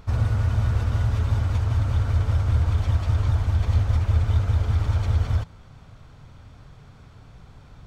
Vintage Cadillac Muffler Turn on Idle Off Rattle
vintage, cadillac, car, muffler